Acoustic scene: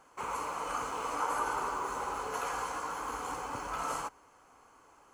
subway station